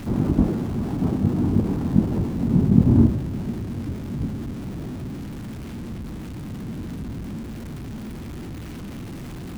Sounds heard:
thunder, thunderstorm